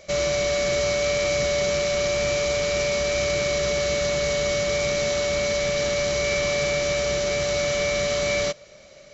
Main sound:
pump